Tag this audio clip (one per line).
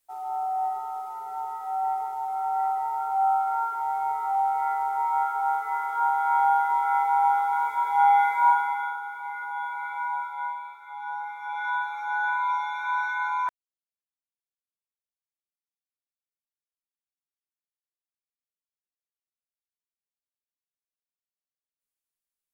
appear
approach
backwards
build
build-up
cinematic
crescendo
fear
glass
intro
reverse
rise
rising
tension